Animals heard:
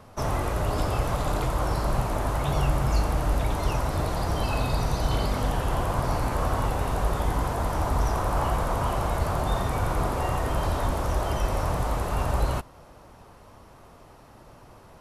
Gray Catbird, Wood Thrush